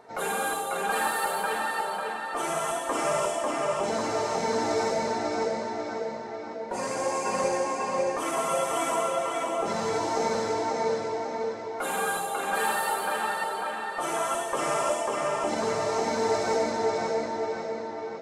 pad i made with layered samples